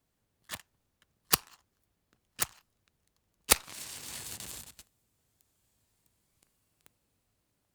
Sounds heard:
fire